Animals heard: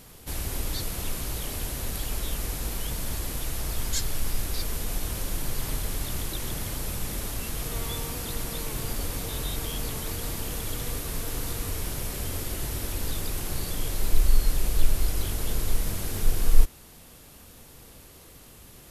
Eurasian Skylark, Hawaii Amakihi